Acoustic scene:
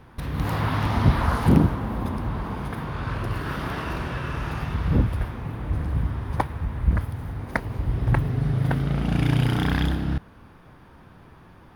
residential area